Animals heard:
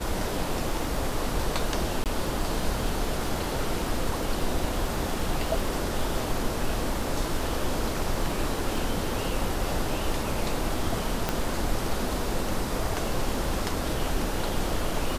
Scarlet Tanager